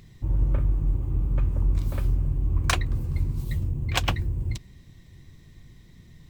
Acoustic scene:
car